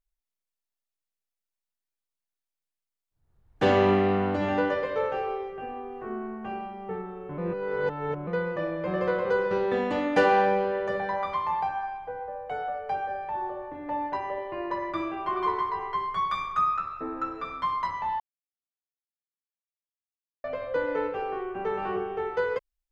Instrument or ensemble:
solo piano